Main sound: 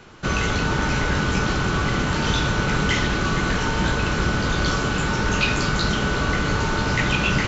pump